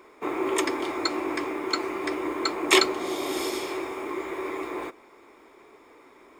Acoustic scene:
car